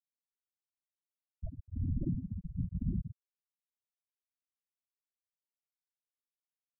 Accident fall drop topple
breaking, crash, dropping, fall, topple